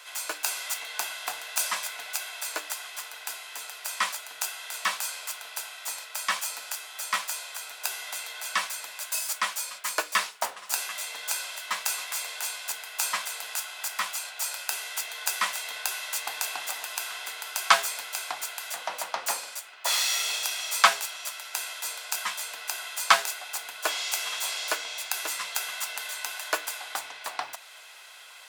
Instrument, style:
drum kit, afrocuban